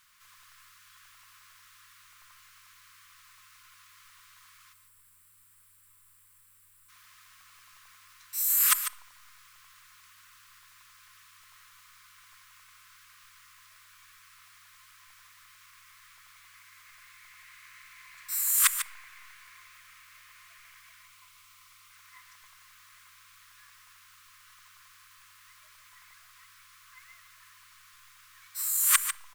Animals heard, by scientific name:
Poecilimon affinis